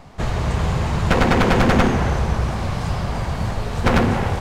World War 1 Trench warfare battlefield sounds
attack, war